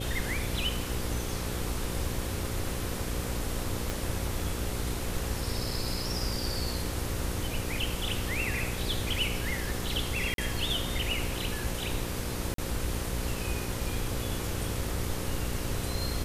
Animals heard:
Black-headed Grosbeak, Orange-crowned Warbler